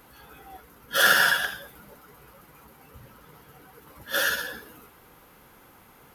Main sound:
sigh